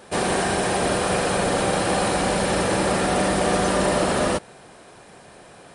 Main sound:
bus